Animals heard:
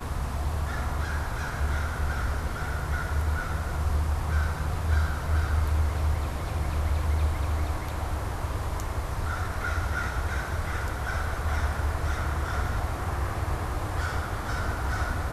American Crow